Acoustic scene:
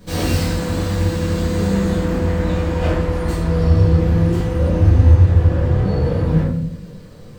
bus